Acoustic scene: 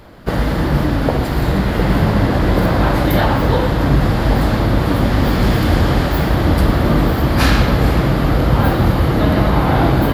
subway station